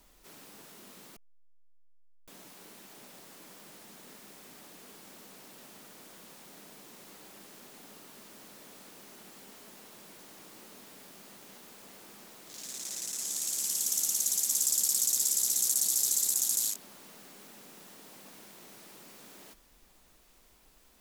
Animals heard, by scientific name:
Chorthippus biguttulus